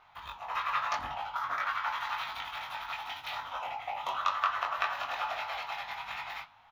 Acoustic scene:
restroom